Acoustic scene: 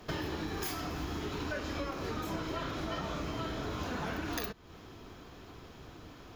crowded indoor